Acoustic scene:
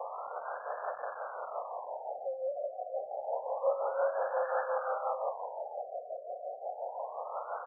elevator